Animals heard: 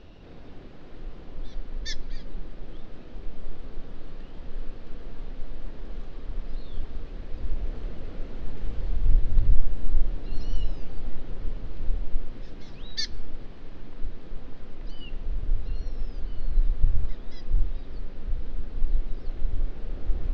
Hawaii Amakihi